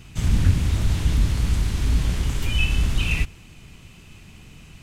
Thunder and Rain 3
Storm, Rumble, Thunder, Rain